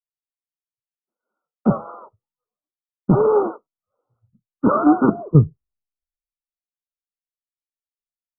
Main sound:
cough